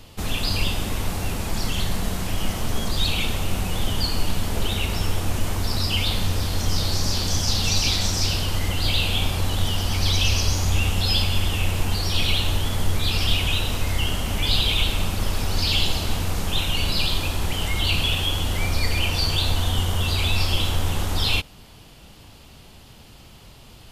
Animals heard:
Black-throated Blue Warbler, Chestnut-sided Warbler, Ovenbird, Red-eyed Vireo, Rose-breasted Grosbeak